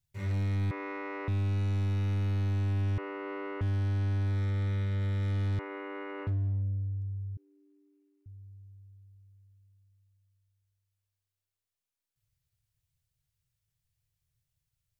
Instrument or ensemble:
cello